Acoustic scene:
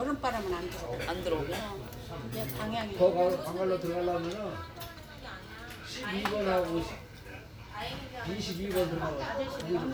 restaurant